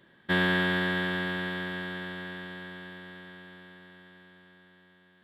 fdbck50xf49delay11ms
A 11 ms delay effect with strong feedback and applied to the sound of snapping ones fingers once.
feedback, delay, synthetic, echo, cross